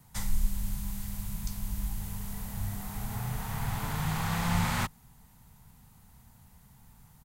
Bathroom Fan Ventilator
Fan / Ventilator in a bathroom;
turned on - running - turned off;
recorded in stereo (ORTF)
bathroom, fan